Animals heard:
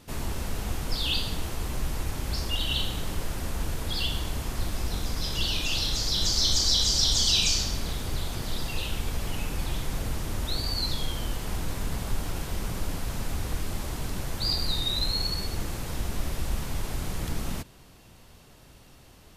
Eastern Wood pewee, Ovenbird, Red-eyed Vireo